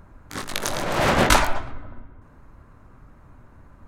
drag trash snack bag
Dropping snacks to trash, Recorded w/ m-audio NOVA condenser microphone.
also used a metal can from stock to complement the effect.
snack, bag, trash, doritos, papas, tirar-a-la-basura, envoltura